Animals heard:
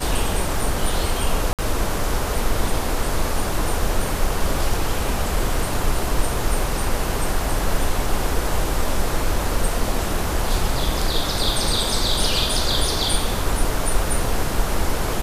Eastern Chipmunk, Ovenbird